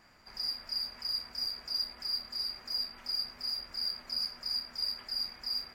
Cricket chirping
This recording was created using the iPhone 7 VoiceMemos app. The small dark brown cricket was loose in our home and making a lot of chirping noise at night. It sounds like a miniature car alarm. The 1 minute file is 546KB Enjoy.
chirp, insects, bugs, crickets, loud, summer, nature, insect, field-recording, evening, cricket, bug, night, chirping, noise